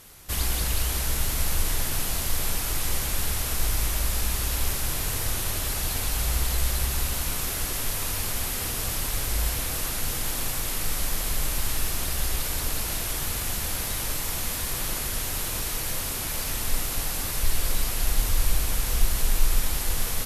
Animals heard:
Hawaii Amakihi